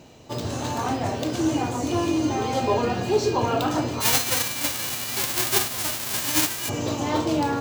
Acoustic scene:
restaurant